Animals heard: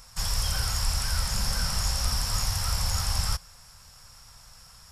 American Crow